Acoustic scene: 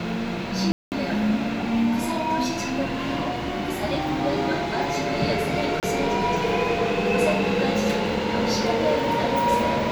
subway